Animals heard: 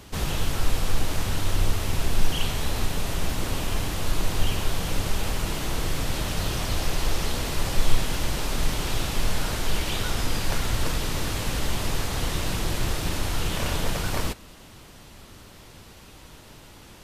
American Crow, Ovenbird